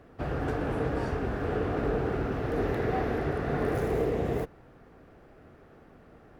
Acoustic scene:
subway